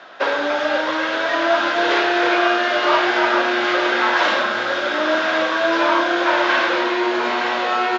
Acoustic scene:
cafe